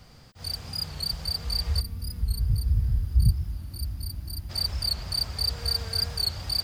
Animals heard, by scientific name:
Gryllus campestris